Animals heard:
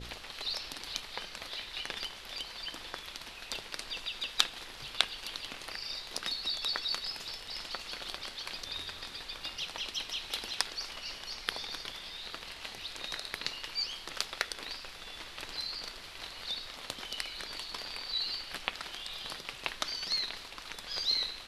Apapane, Hawaii Amakihi